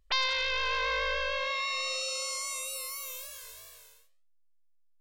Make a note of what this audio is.
Medium high pitched FM synth with inharmonic
spectrum in narrow bands, sweeping upwards with shimmering reverberant
spectrum. Same patch as other "interdimensional" sounds, but center
frequency makes a huge difference in how operators behave.
horror, sci-fi, sound-effect, synth